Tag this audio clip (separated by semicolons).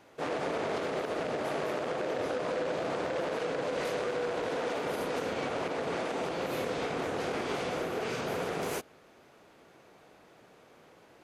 field-recording; noisy; hungary; budapest; metro; loud; recording